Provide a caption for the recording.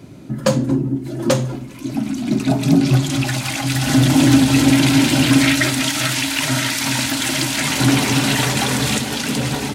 My toilet flushing device recorded with an iPod in the bathroom of my house.